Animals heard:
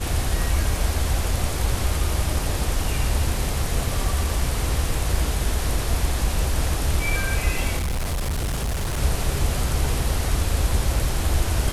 Wood Thrush